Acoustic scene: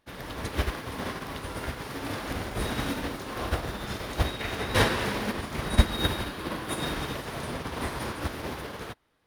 subway station